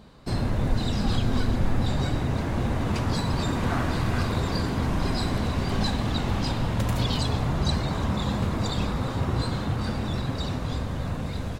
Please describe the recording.
I only just caught this. The sound of a freight train passing through Port Augusta - South Australia,. And then it is gone.
Recorded onto a Zoom f4 with two sennheiser mics arranged in an MS setup.